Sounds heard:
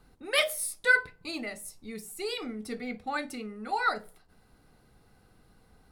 yell, shout, human voice